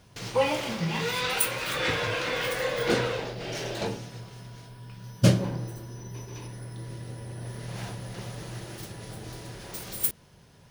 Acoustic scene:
elevator